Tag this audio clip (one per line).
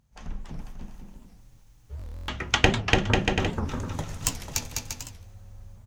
cellar
close
handle
open
roof-light
skylight
tilt
tip
window